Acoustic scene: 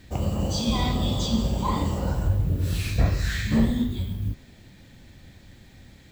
elevator